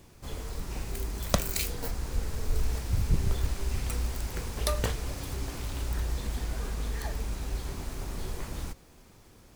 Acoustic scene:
park